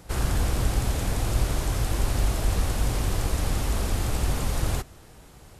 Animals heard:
Red-bellied Woodpecker